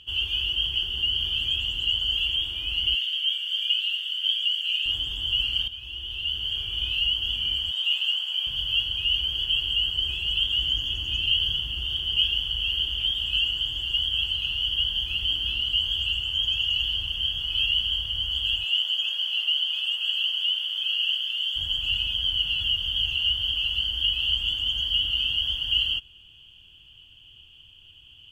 Sound of the spring peepers in March
field-recording, marshes, nature, new-england, small-town, swamp, frogs, ambience, spring, spring-peepers